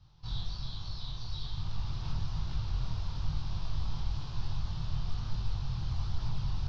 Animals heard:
Ovenbird